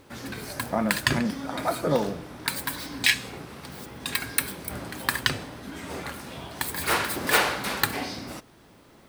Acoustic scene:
restaurant